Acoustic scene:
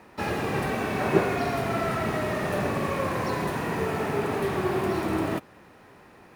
subway station